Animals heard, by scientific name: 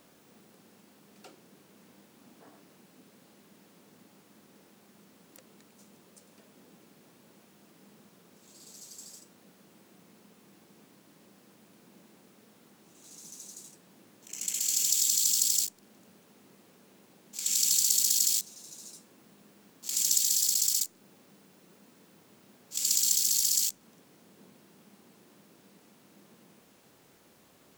Chorthippus eisentrauti